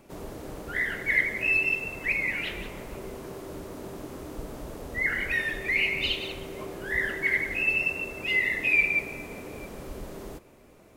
Blackbird Sweden long
A blackbird singing at night. Long version. Recorded in Sweden during springtime.
bird, birds, blackbird, koltrast, night, singing, song, Sweden